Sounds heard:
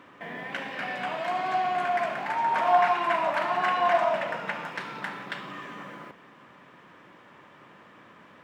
cheering, clapping, human voice, human group actions, hands